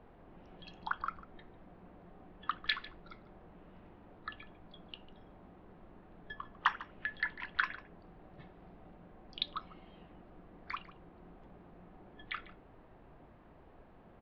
gentle spashes
Gently splashing water around in a shallow ceramic dish as if rinsing something off
Recorded on a CAD U37 microphone into Audacity. July 2018
ceramic, dish, foley, liquid, rinse, splash, splish, wash, water